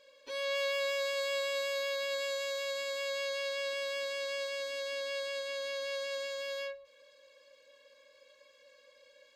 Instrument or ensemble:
violin